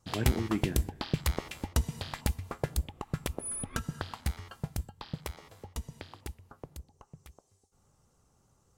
First time here, making sounds and such. Decided to make a "techno-ey" type sound with a spoken word
All this was for academic purposes
Electro, Techno